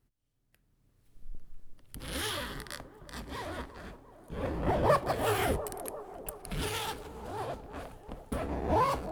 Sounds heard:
zipper (clothing), domestic sounds and home sounds